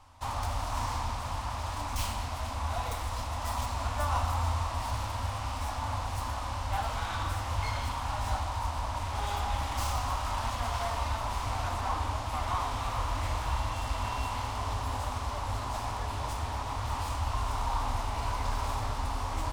Medellin Metro Walla Calm FormatA
Walla from a Medellin's metro station in a calm day Ambisonics Format A. Recorded with Zoom H3-VR.
Ambience, Waiting-Subway, Subway, Walla, Metro-Calm, Crowd